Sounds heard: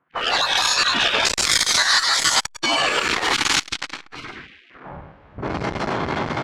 bird, wild animals, animal